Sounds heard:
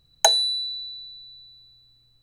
marimba and xylophone, mallet percussion, percussion, musical instrument, music